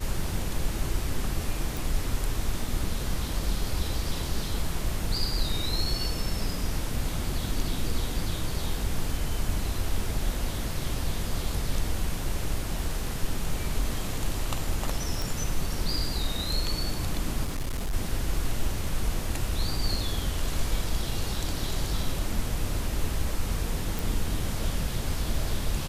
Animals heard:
Black-throated Green Warbler, Brown Creeper, Eastern Wood pewee, Ovenbird